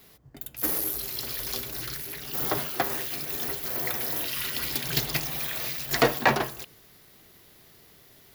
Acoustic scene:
kitchen